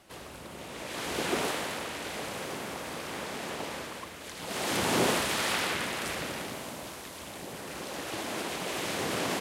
Ocean Waves 06
Ocean Waves by the Baltic Sea (Stubbenkammer).
Recorded with a Zoom H4n.
Thank you for using my sound!
baltic, beach, coast, field-recordng, meer, nordsee, ocean, oceanside, ostsee, ozean, sea, seaside, shore, splash, water, waves, wellen, wind